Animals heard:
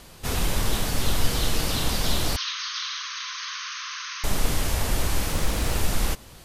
Ovenbird